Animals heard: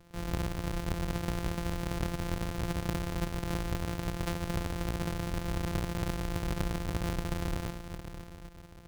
Gray Catbird